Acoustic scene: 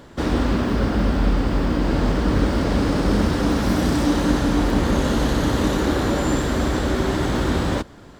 residential area